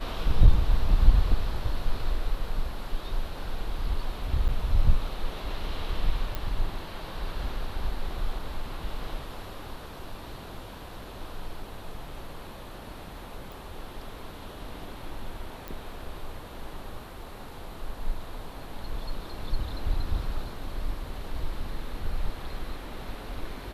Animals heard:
Hawaii Amakihi